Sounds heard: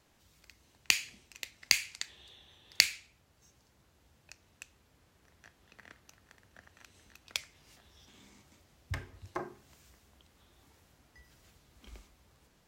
cutlery dishes